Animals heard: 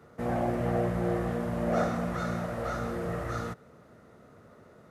American Crow